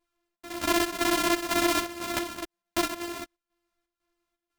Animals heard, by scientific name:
Tettigonia longispina